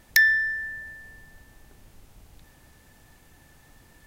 one-shot music box tone, recorded by ZOOM H2, separated and normalized